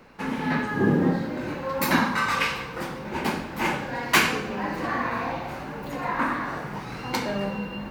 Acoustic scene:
crowded indoor